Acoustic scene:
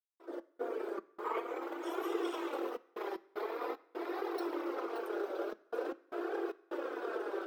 subway